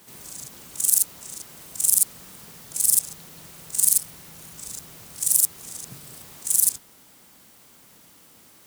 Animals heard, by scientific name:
Euchorthippus declivus